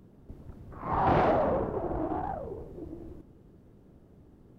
A mouth sound recorded on portable cassette deck with Fast Forward activated.